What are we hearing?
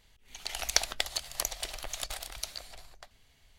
06 garra mecanica
banda, garra, transportador